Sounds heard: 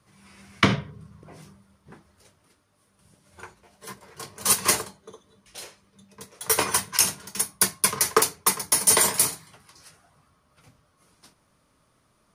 cutlery dishes, footsteps, wardrobe drawer open close